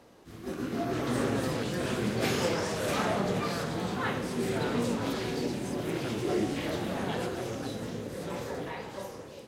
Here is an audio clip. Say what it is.
These are canned crowd sounds, recorded for a theatrical production. These were recorded in quad, with the design to be played out of four speakers, one near each corner of the room. We made them with a small group of people, and recorded 20 layers or so of each reaction, moving the group around the room. There are some alternative arrangements of the layers, scooted around in time, to make some variation, which would help realism, if the sounds needed to be played back to back, like 3 rounds of applause in a row. These are the “staggered” files.
These were recorded in a medium size hall, with AKG C414’s for the front left and right channels, and Neumann KM184’s for the rear left and right channels.